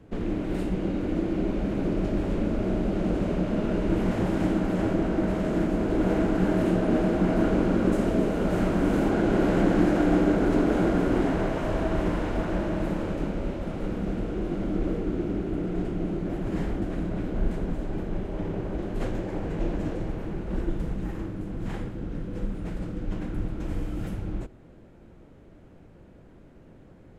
Raitiovaunu, ajoa, vanha / An old rattling tram, a 1959 model, empty, doors, bell, start off, driving, stopping, 2x, interior
Vanha, koliseva raitiovaunu, vm 1959, laihialainen. Ovet kiinni, kello kilahtaa, lähtö ja ajoa mukana, kiskot ulvovat, pysähdys pysäkille, kellon kilahdus, ovet auki ja kiinni. 2 x. Äänitetty tyhjän vaunun keskiosassa.
Paikka/Place: Suomi / Finland / Helsinki
Aika/Date: 03.08.1991
City, Field-Recording, Finland, Finnish-Broadcasting-Company, Joukkoliikenne, Kaupunki, Public-Transport, Raideliikenne, Rail-Traffic, Raitiovaunu, Soundfx, Suomi, Tehosteet, Tram, Yle, Yleisradio